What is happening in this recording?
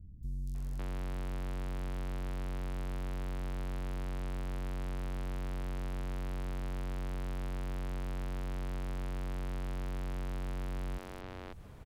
Doepfer A-110-1 VCO Rectangle - F#1
Sample of the Doepfer A-110-1 rectangle output.
Pulse width is set to around 50%, so it should roughly be a square wave.
Captured using a RME Babyface and Cubase.
A-100, A-110-1, analog, analogue, electronic, Eurorack, modular, multi-sample, oscillator, raw, rectangle, sample, square, square-wave, synthesizer, VCO, wave, waveform